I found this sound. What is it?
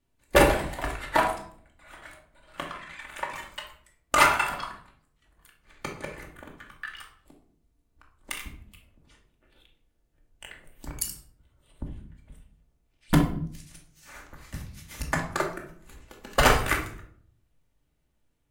Breaking large ice
Here's a really cool sample I must thank the bad weather here on the east coast for :) I managed to get a really cool recording of a large piece of ice cracking when I stomped on it. It really turned out nice and I only had to do minimal noise-reduction in post-pro. There are some really meaty cracks and snaps starting around the first 1/4 of the file. Cheers!